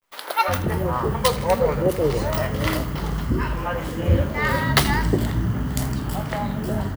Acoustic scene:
park